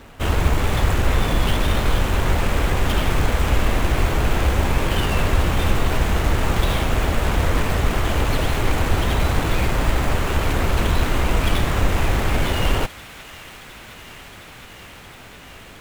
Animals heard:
Cassin's Vireo, Hermit Thrush